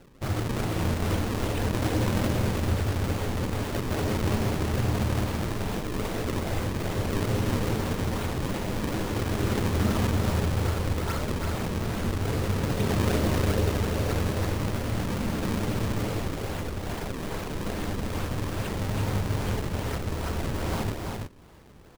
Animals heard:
unidentified bird